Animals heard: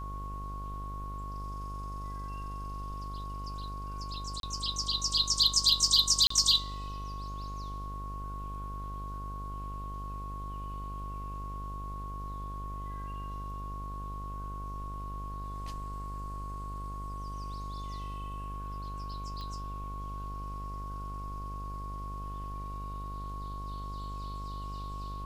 American Crow, American Robin, Blackburnian Warbler, Blue-headed Vireo, Chestnut-sided Warbler, Ovenbird, Red Squirrel, Wood Thrush